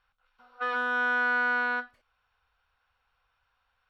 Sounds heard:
wind instrument and woodwind instrument, musical instrument, music